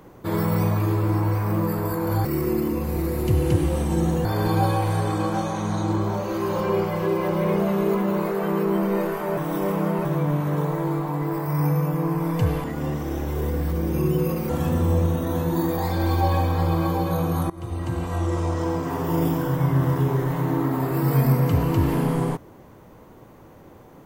I made this in garage band for fun using the piano roll feature. I really liked how it came out and figured that someone might want to use it in a horror game / Movie / whatever.
I did my best to make it loopable but it might not sound quite right.